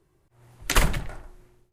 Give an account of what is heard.
door close
A simple home door closing, recorded from inside. Some might call this a slam.
close, closing, door, home, household, lock, shut, slam, slamming